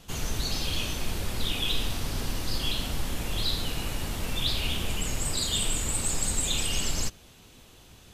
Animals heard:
Black-and-white Warbler, Black-throated Blue Warbler, Red-eyed Vireo